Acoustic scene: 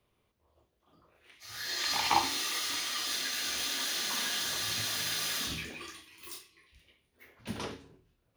restroom